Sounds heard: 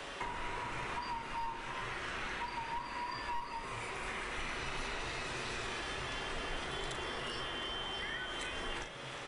train, rail transport, vehicle